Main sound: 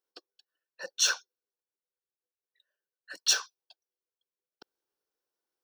sneeze